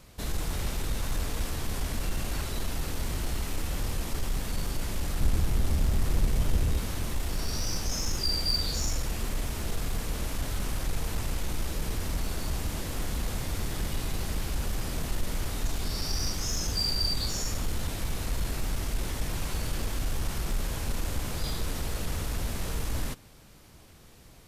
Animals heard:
Black-throated Green Warbler, Hermit Thrush